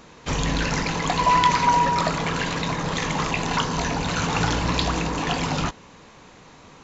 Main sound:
pump